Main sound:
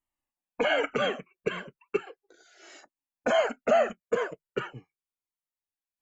cough